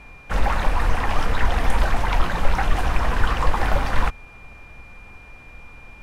River - Running water 1
River sound recordet with Zoom H1.